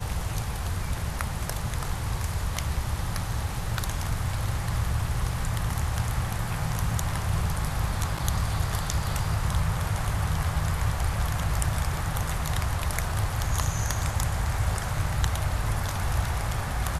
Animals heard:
Blue-winged Warbler